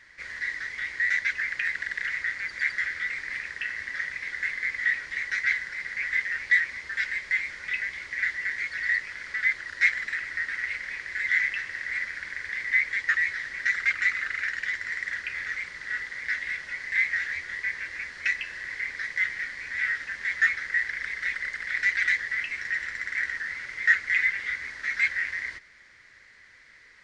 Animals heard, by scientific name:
Boana bischoffi, Sphaenorhynchus surdus